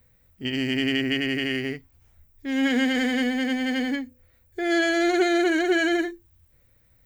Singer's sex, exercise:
male, long tones